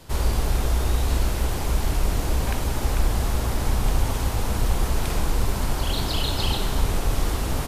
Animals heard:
Eastern Wood pewee, Mourning Warbler